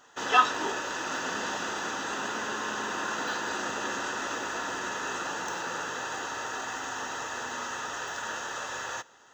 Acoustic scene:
bus